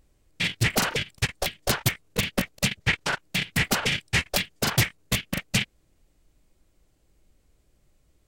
quick jabs and punch
26 27 Punch's its good for sprites movie and games good luck